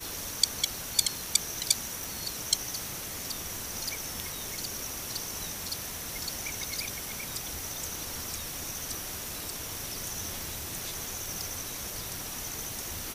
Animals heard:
Blacksmith Lapwing